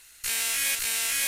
bangbook-with delay
digital, noise